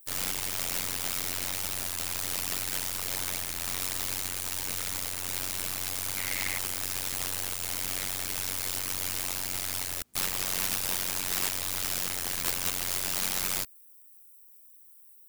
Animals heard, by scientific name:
Roeseliana roeselii